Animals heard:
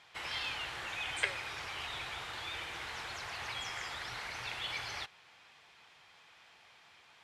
Common Yellowthroat, Gray Catbird, unidentified bird